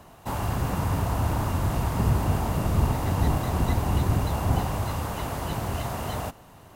An evening on a field
Evening sounds of a farm.
countryside, eveningsounds, summer, field, nature